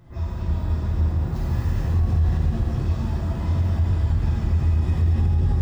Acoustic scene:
car